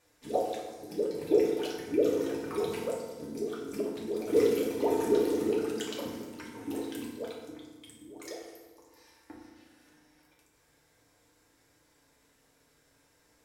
bubbling liquid
A large bucket of water and aluminium tube produced the effect of bubbling
mud, liquid, bubbling, cauldron